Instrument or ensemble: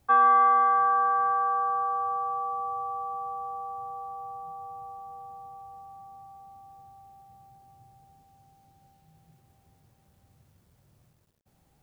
tubular bells